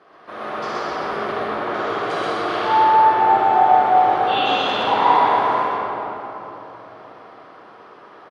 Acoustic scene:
elevator